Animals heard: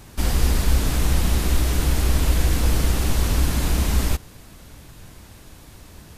Yellow-rumped Warbler